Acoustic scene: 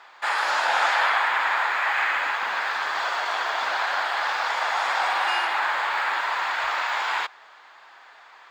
street